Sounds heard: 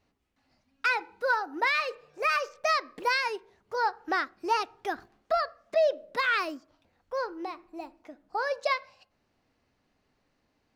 singing, human voice